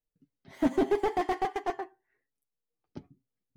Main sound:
laughter